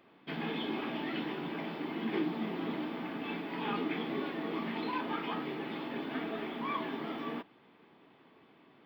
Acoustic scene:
park